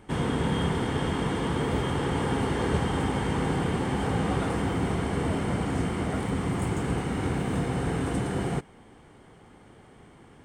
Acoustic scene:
subway